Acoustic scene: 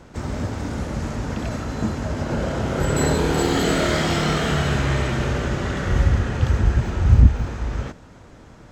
street